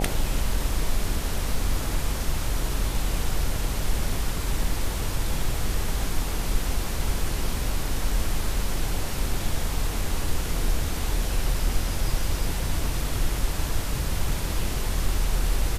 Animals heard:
Yellow-rumped Warbler